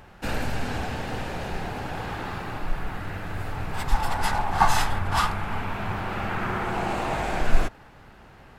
FX RoadNoises
Driving around/parking with a mic pointed out the window, for background for an audio drama. Windows roll up and down.
car, street, road, traffic, field-recording, driving